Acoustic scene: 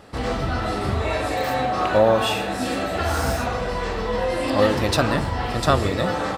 cafe